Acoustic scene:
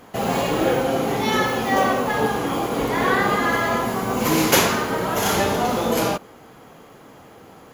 cafe